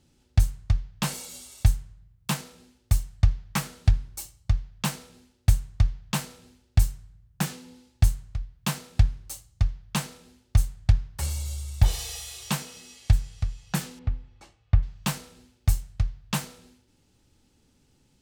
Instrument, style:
drum kit, rock